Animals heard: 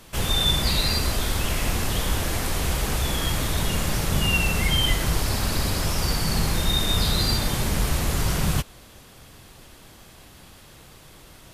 Hermit Thrush, Orange-crowned Warbler